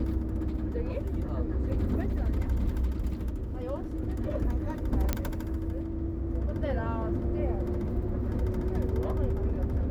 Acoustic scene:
bus